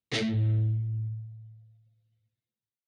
Dist Chr A oct pm
A (5th) string open, and the D (4th) string 7th fret. Down strum. Palm muted.